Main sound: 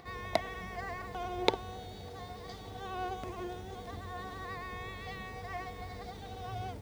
mosquito